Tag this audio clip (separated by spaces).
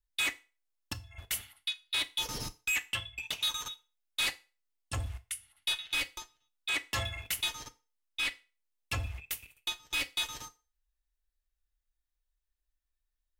distorted loop percussion